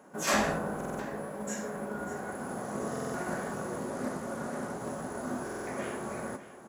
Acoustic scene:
elevator